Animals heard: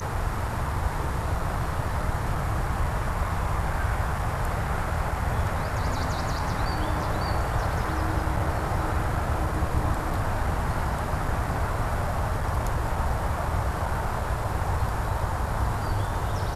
American Goldfinch